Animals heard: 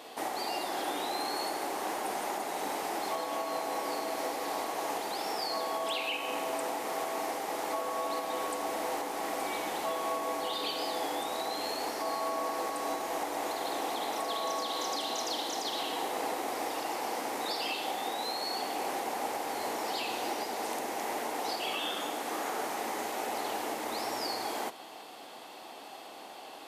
Black-throated Blue Warbler, Eastern Wood pewee, Ovenbird, Red-eyed Vireo